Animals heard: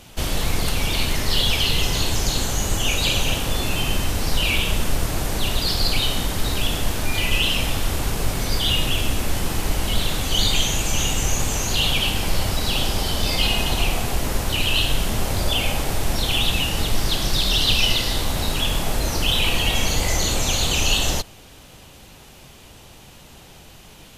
Black-and-white Warbler, Ovenbird, Red-eyed Vireo, Wood Thrush